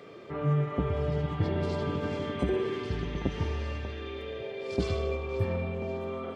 MS-BonPastor norm
Original Soundtrack composed & produced by Sara Fontán & Aalbers recreating a musical soundscape for the neighborhood of Bon Pastor from Barcelona.
Music, OST, Calidoscopi19, SaraFontan, BonPastor, Aalbers, Soundscapes